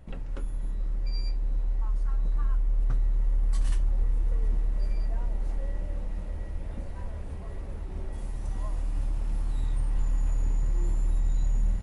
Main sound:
bus